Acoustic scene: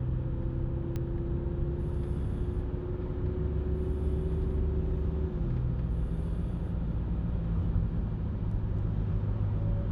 car